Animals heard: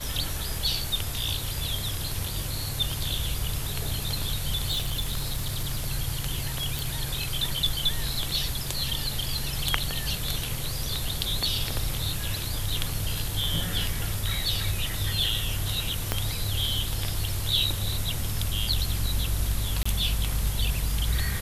Erckel's Francolin, Eurasian Skylark, Hawaii Amakihi